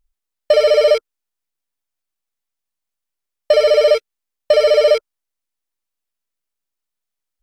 Phone Ring
alert, bell, call, cell, electronic, mobile, old, phone, ring, technica, telephone